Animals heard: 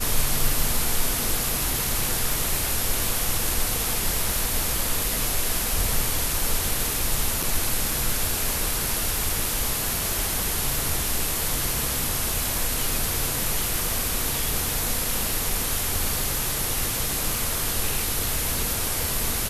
Eurasian Skylark